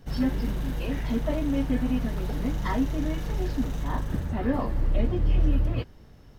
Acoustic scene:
bus